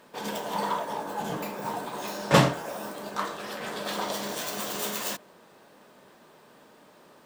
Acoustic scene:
restroom